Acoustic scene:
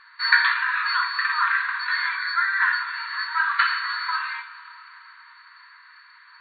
cafe